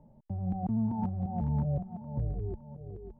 My Experimental sound recorded at 80bpm.